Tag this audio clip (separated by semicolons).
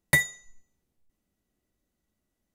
clang; dish; hit; hitting; impact; metal; metallic; percussion; percussive; ring; ringing; spoon; ting; wood; wooden